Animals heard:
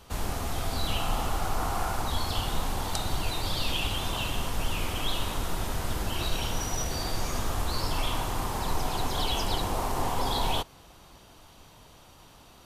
Black-throated Green Warbler, Ovenbird, Red-eyed Vireo, Scarlet Tanager, Veery